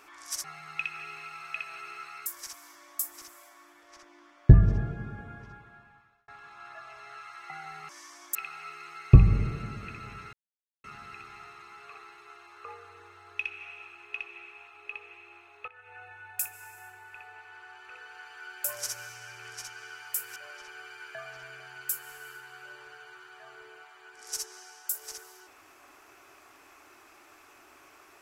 run of the mill Suspense/Horror background music. Have fun with it!Made using FL Studio 11 using samples from MusicRadar's 1000 Sample Pack and internal synths/mixing plugins.
ambience, atmosphere, background, cinematic, horror, movie, music, suspense